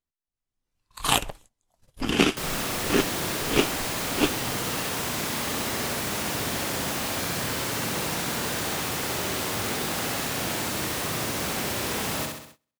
Chewing Crunch Cornflakes Knuspern Schnurpsen Eating Essen Munch
chew, chewing, Cornflakes, crunch, eating, Knuspern, munch, Schnurpsen, snack